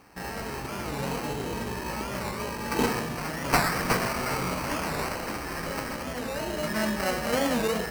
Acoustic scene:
cafe